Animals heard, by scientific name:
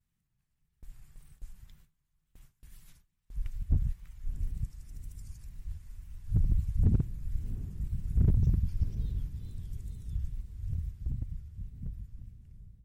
Chrysochraon dispar